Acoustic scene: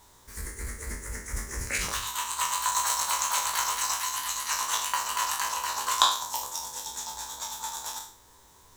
restroom